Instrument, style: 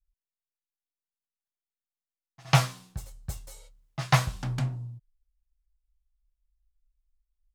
drum kit, funk